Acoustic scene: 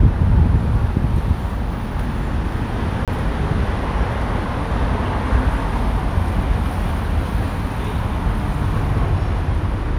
street